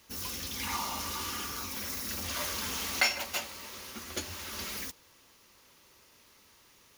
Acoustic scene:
kitchen